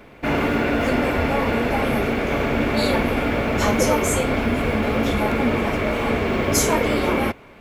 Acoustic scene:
subway